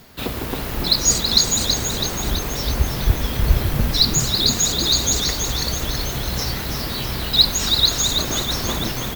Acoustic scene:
park